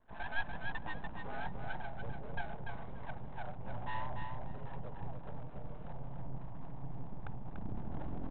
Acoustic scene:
residential area